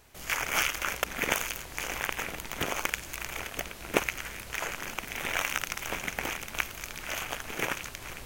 A quick walking sound I made for my game using a wrapper and a Turtle Beach headset.